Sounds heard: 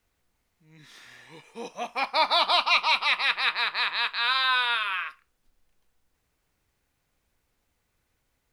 laughter, human voice